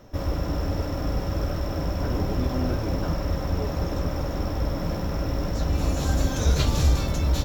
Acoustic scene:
bus